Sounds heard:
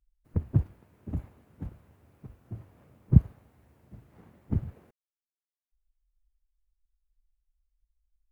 walk and footsteps